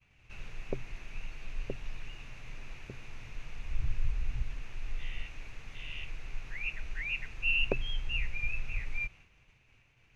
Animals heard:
Chinese Hwamei